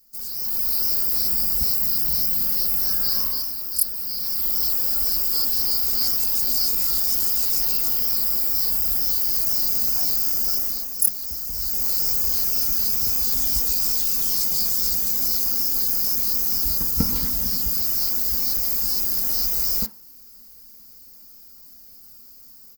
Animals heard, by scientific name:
Decticus verrucivorus